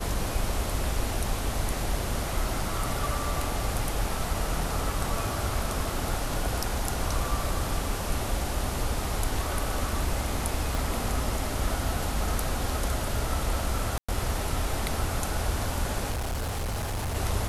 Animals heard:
Canada Goose